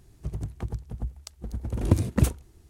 Moving a heavy object on concrete